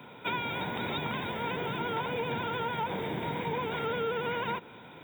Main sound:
mosquito